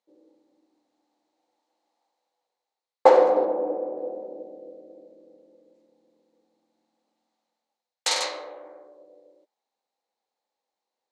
To make these sounds, I hit my knuckles onto a thin sheet of metal on a bookshelf. The last sound on the recording was also made by dropping a coin onto the same spot on the shelf.